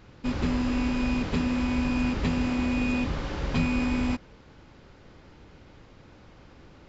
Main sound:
slide rail